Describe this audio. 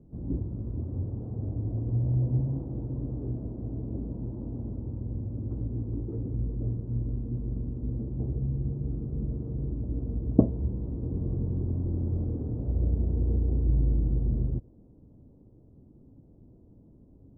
Filling Car
Not a great recording. But is some ambience from a service station while filling a car. The microphones were rest on the roof of the car separated by about 15 cm. Recording chain: Panasonic WM61A (microphones) - Edirol R09HR (digital recorder).
automotive, car, car-care, diesel, filling, fuel, gas-station, petrol, petrol-station, pump, service-station